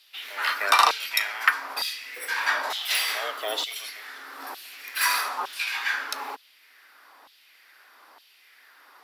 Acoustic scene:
restaurant